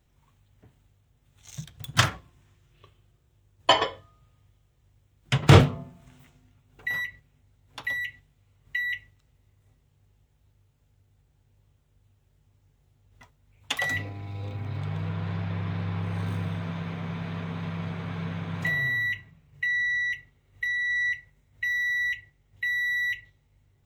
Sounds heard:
cutlery dishes, microwave, running water